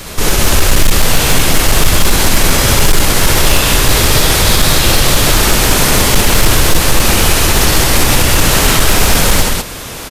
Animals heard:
Hermit Thrush, Ovenbird, Red-eyed Vireo